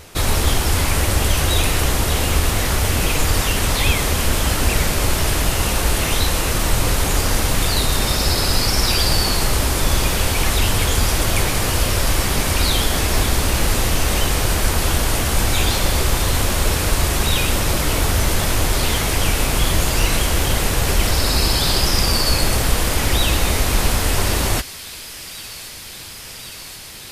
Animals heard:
Black-headed Grosbeak, Cassin's Vireo, Orange-crowned Warbler